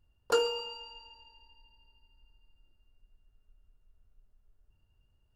Toy records#15-A#3-01
Complete Toy Piano samples. File name gives info: Toy records#02(<-number for filing)-C3(<-place on notes)-01(<-velocity 1-3...sometimes 4).
sample, toypiano, instrument, samples, piano